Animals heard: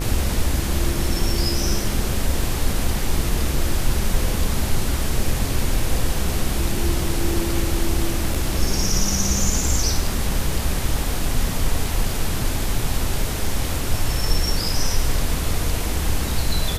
Black-throated Green Warbler, Northern Parula, Winter Wren